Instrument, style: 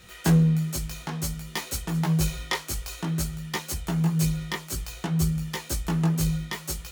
drum kit, afrocuban